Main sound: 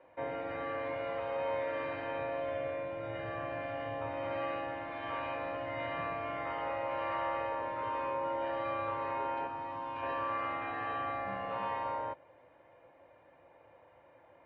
bell